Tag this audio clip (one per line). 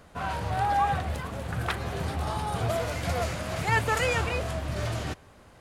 nacional
people
marcha
chile
calle
santiago
protesta
exterior